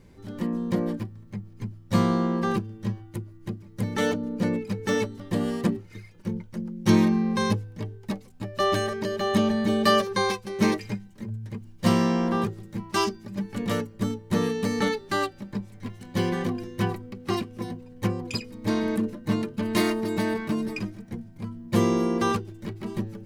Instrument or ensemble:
acoustic guitar